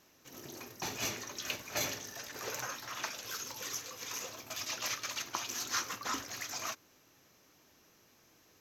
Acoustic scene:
kitchen